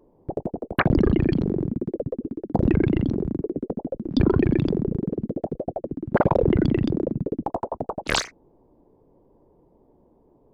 Warped Warblard
Someone left the space faucet on, thus anti-gravity droplets.